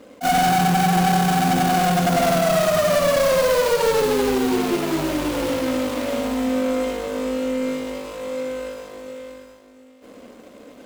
Broken Transmission Pads: C2 note, random gabbled modulated sounds using Absynth 5. Sampled into Ableton with a bit of effects, compression using PSP Compressor2 and PSP Warmer. Vocals sounds to try to make it sound like a garbled transmission or something alien. Crazy sounds is what I do.
loop, granular, samples, evolving, texture, vocal, atmosphere, artificial, space, cinematic, synth, pads, glitch, industrial, ambient, drone, horror, soundscape, pack, experimental, electronic, dark